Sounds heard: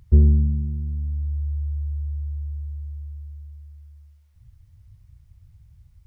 bowed string instrument, musical instrument, music